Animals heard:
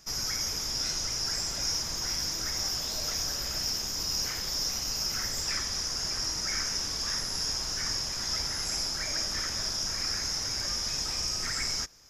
Russet-backed Oropendola, Undulated Tinamou, unidentified bird